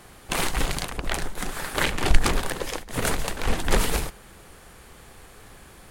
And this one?
4. Manipulation with a pool tarp
Plastic pool tarp, outside, close
CZ, Czech, Pansk, Panska